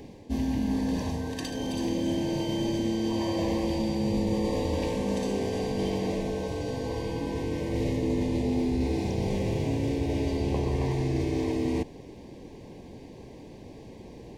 Soundtrack created purely from audio recorded with a contact mic and stones, layered and sometimes slowed down. For Immersive Stories, the Unheard Voice.